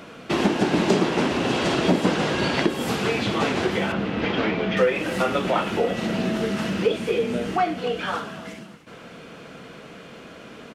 London Underground- tube trains arriving and departing
Busy recording of an above ground tube station. It's still busy even at 9pm on weeknight. Lots of different trains arriving and departing Wembley Park station in NW London. Ends with me boarding a Metropolitan line train to ?Aldgate? (too long ago can't remember). Recorded 18th Feb 2015 with 4th-gen iPod touch. Edited with Audacity.